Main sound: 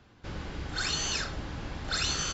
slide rail